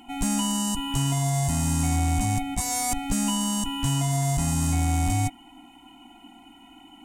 gnidus - hyun91
I simply took guitar sample and edited it, then i added an interesting sound sample and made sweet melody with some plugins. The soft which i used is just FL studio. This sound is about 2010.